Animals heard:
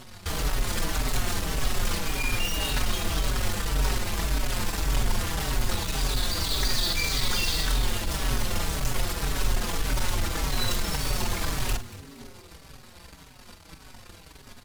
Hermit Thrush, Ovenbird